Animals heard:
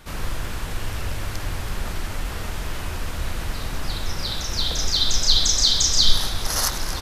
Ovenbird